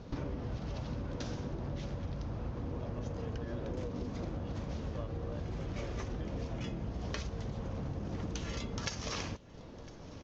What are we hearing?
Building site
building, construction, machinery, shovel, works